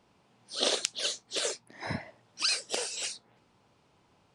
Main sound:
sniff